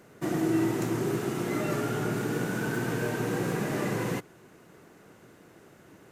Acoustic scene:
subway